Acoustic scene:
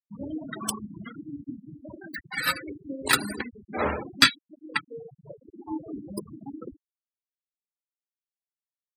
restaurant